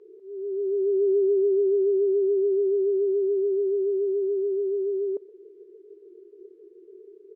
marion herrbach01
description de base: son généré sur Audacity. Onde sinusoide. 350Hz. fondu en ouverture.
Typologie: continu tonique
morphologie:
- masse: son seul tonique
- timbre harmonique: son terne, mou, sonorité basse
- grain: son lisse
- allure: son continu
- dynamique: attaque douce (fondu en ouverture) puis régulier.
-profil mélodique: son glissant, continu comme un sifflement.